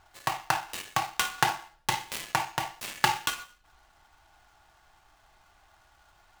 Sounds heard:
drum kit, percussion, musical instrument, music